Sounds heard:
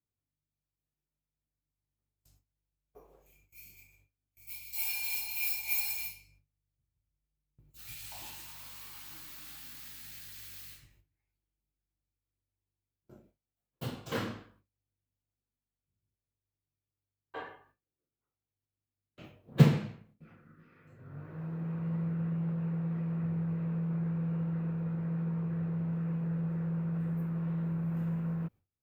cutlery dishes, microwave, running water